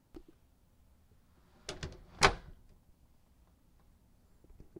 a door closes
close, door, closing